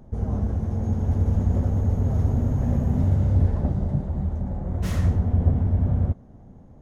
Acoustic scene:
bus